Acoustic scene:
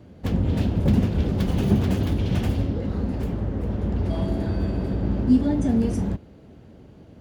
bus